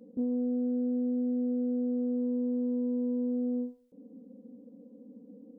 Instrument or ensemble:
bass tuba